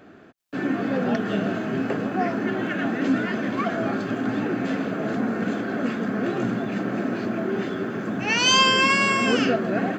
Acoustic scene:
residential area